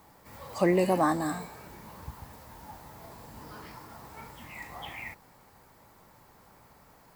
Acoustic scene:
park